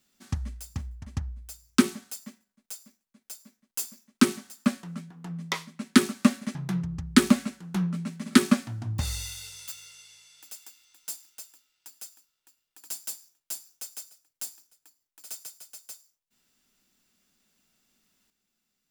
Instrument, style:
drum kit, hiphop